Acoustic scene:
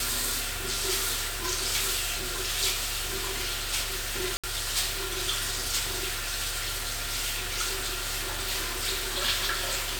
restroom